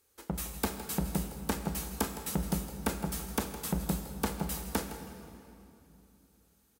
semiQ dnb dr 019
This is part of a dnb drums mini pack all drums have been processed and will suite different syles of this genre.
drum, percussion-loop, bass, break, drums, rhythm, breakbeat, drum-loop, loop, beat, jungle